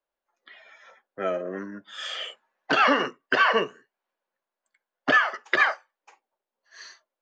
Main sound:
cough